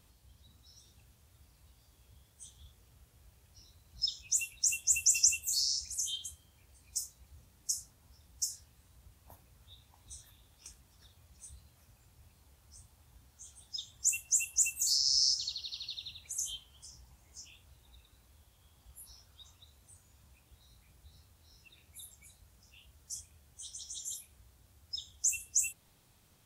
Green Space Small Town 03202020
Various birds sounds recorded at a green space in Ferndale, WA USA. Recorded with my cell phone and processed using Audacity. Everyone was home and the birdsong was undisturbed.
Ambient, Bird, Covid, Field-Recording, Green-Space, Quiet